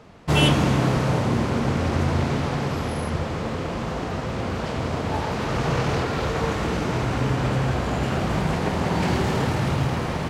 140802 London OxfordStSide R
4ch surround recording of the intersection of Oxford St. and Park St. in London/England. Traffic is heavy, with many passing cars and buses, plus lots of pedestrians out to shop in the multitude of stores lining both sides of the street.
Recording was conducted with a Zoom H2.
These are the REAR channels of a 4ch surround recording, mics set to 120° dispersion.
bus, busy, car, cars, city, crowd, England, field-recording, London, loud, noise, pass, passing, people, road, street, surround, traffic, urban